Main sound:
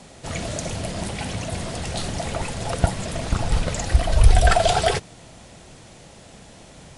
rain